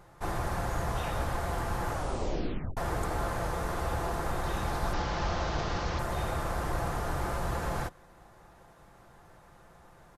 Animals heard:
American Robin